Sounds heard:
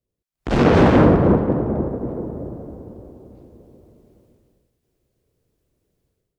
explosion